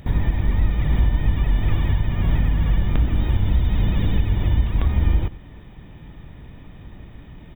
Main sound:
mosquito